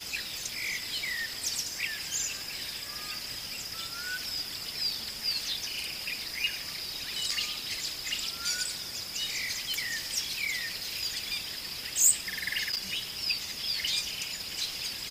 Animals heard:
African Bare-eyed Thrush